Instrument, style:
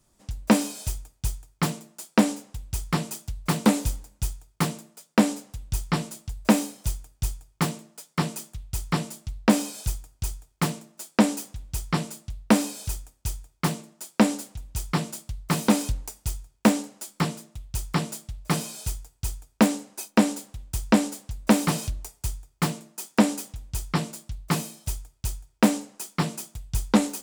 drum kit, funk